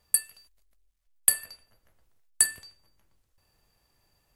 Dropping glass shard 1
Dropping a single glass shard.
Recorded with:
Zoom H4n on 90° XY Stereo setup
Zoom H4n op 120° XY Stereo setup
Octava MK-012 ORTF Stereo setup
The recordings are in this order.